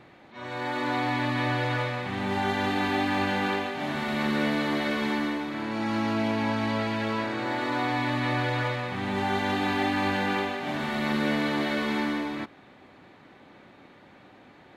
Strings 8 bar 140bpm *1
Rather imposing string loop for your consumption